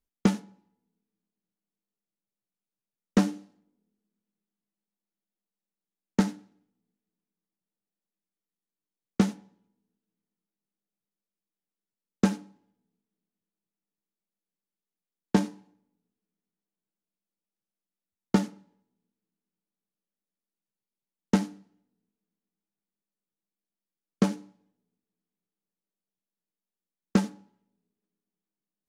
recording of a snare drum